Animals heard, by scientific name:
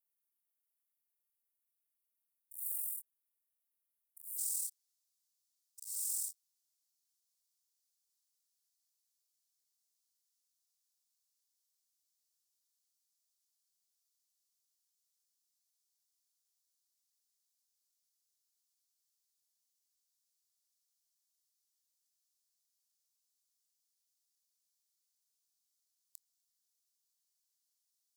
Chorthippus dichrous